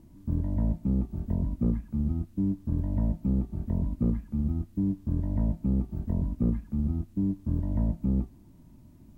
funk bass edit
Bass playing through a zoom bass effects system which was then taken
straight into my 4-track tape machine. A funky bassline, intended to be
like an old seventies disco line.
bass, effects, funk, line, processed